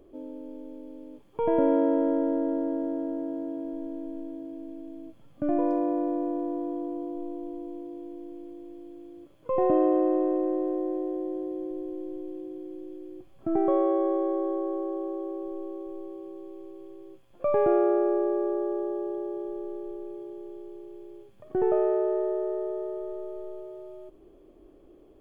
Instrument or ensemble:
electric guitar